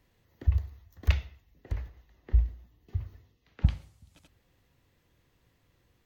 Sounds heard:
footsteps